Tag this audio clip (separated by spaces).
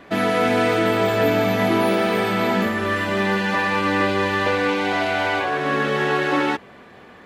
acoustic arrangement beautiful cello classic classical elf fantasy flute forest game happy harp magic magical medieval music orchestra romantic rpg strings theme themes violin